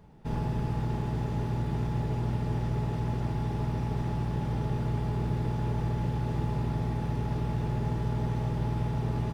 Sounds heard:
engine